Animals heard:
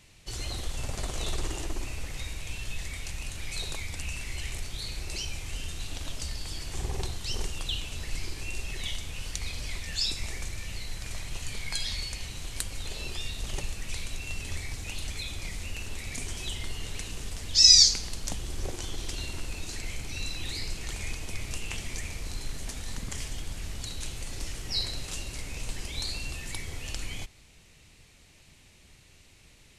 Apapane, Hawaii Creeper, Iiwi, Red-billed Leiothrix, Warbling White-eye